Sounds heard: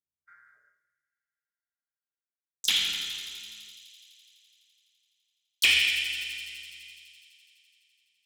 raindrop, drip, rain, water, liquid